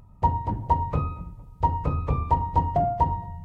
Felted Piano Loop (130 BPM 7 4) 26.19
A short piano melody in 7/4 time played at 130 BPM.